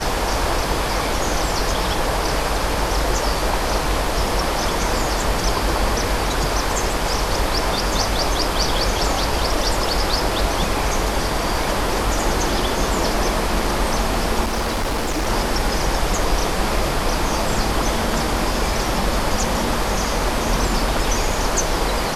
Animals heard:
House Wren